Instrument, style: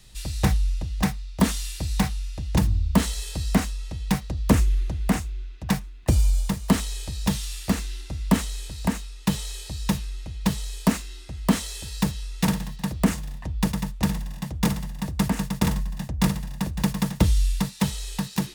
drum kit, jazz